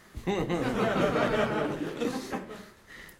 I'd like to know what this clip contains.
people laughing during a course. There is one man, which is quite loud in this recording. Recorded with Zoom h1.
people, auditorium, session, laugh, audience, crowd, concert